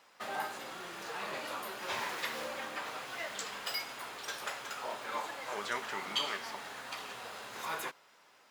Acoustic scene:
restaurant